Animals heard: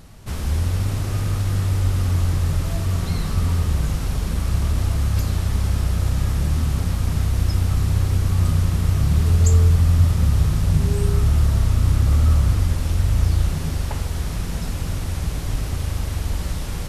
White-tipped Dove